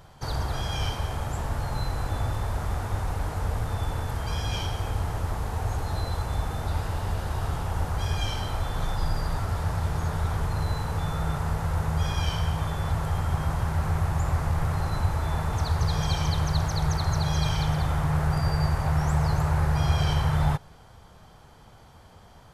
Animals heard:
Blue Jay, Brown-headed Cowbird, Swamp Sparrow